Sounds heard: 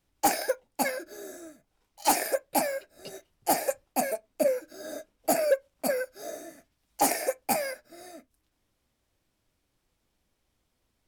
cough, respiratory sounds